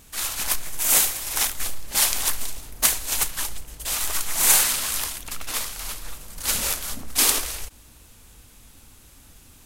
Walk on a carpet of dead leaves during an autumn day in Rome